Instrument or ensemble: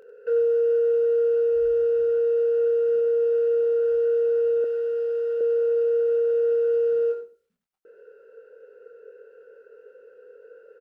renaissance organ